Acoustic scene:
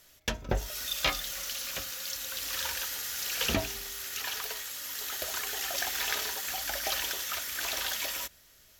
kitchen